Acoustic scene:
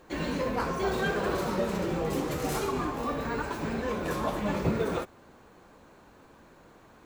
crowded indoor